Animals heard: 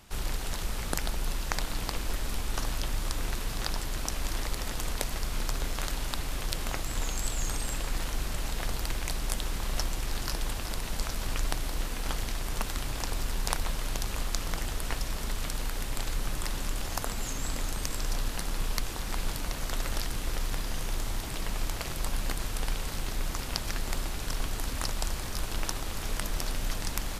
Black-and-white Warbler